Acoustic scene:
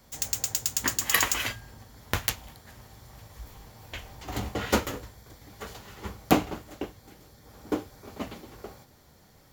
kitchen